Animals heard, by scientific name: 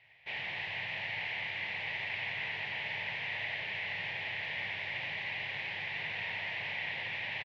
Chorthippus biguttulus